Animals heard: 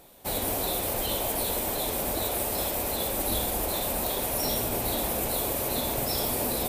Cinnamon-chested Bee-eater